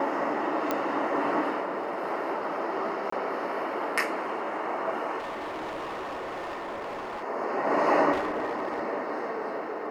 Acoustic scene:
street